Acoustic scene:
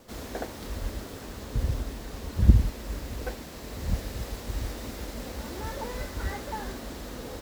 park